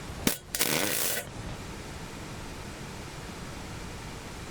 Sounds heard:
fart